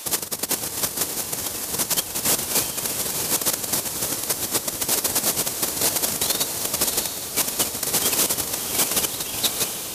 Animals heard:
American Robin, Hermit Thrush, Ovenbird, Purple Finch